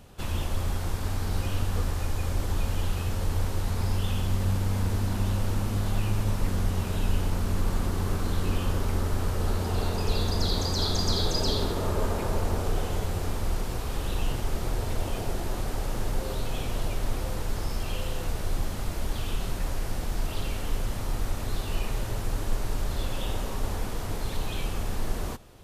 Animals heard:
Blue Jay, Ovenbird, Red-eyed Vireo